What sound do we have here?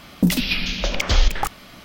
deconstruction-set thefinalcrash01
This is part of a sound set i've done in 2002 during a session testing Deconstructor from Tobybear, the basic version
was a simple drum-loop, sliced and processed with pitchshifting, panning, tremolo, delay, reverb, vocoder.. and all those cool onboard fx
Tweaking here and there the original sound was completely mangled..
i saved the work in 2 folders: 'deconstruction-set' contain the longer slices (meant to be used with a sampler), 'deconstruction-kit' collects the smallest slices (to be used in a drum machine)
noise, robot, fx, crash, switch, hi-tech, click, transform, slices, glitch, digital, cuts, electro, effect, alien, cyborg, computer, soundeffect, button, processing, clack, mutate, soundesign